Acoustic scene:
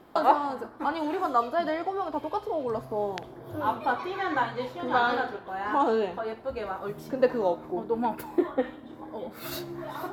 crowded indoor